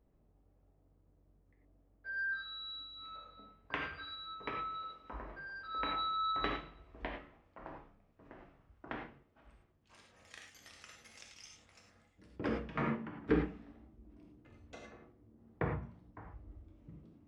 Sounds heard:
bell ringing, door open close, footsteps, keychain